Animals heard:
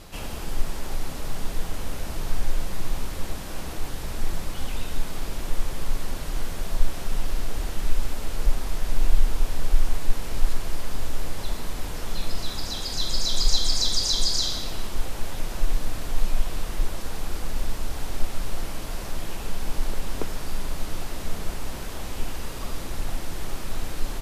Ovenbird, Red-eyed Vireo